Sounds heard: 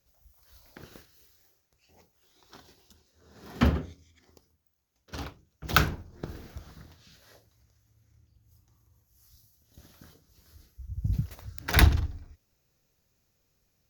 wardrobe drawer open close, window open close